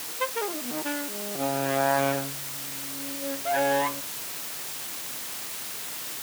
An atonal lick on the alto sax, ending with a low overblown tone.